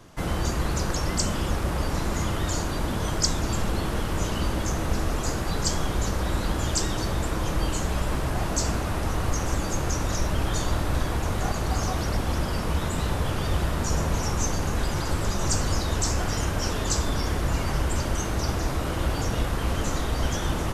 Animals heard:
Rufous-capped Warbler